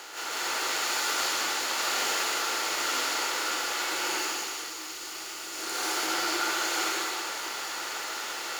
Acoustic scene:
restroom